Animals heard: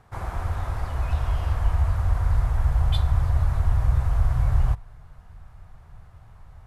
Red-winged Blackbird